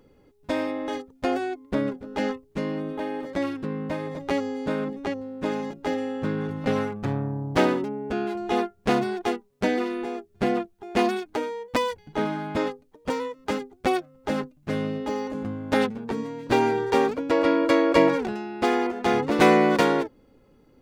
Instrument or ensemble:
acoustic guitar